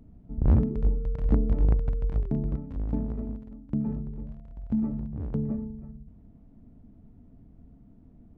Making weird sounds on a modular synthesizer.
noise, synthesizer, analog, modular, electronic, synth, weird, synth-library